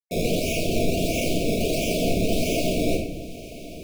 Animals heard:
American Robin